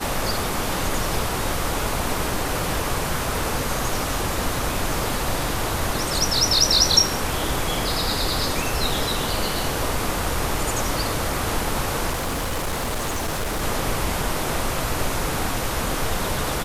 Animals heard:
Fox Sparrow, MacGillivray's Warbler, Mountain Chickadee